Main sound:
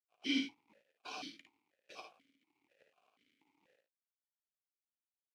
sniff